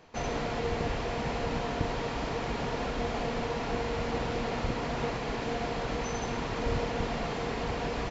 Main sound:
fan